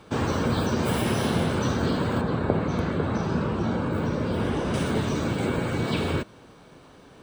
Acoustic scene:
residential area